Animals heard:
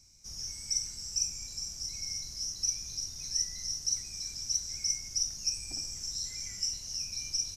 Black-faced Antthrush, Buff-breasted Wren, Hauxwell's Thrush